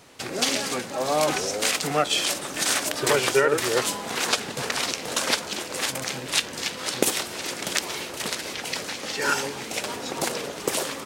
chuze cizincu v prazske ulici
walk people from abroad after the Prague street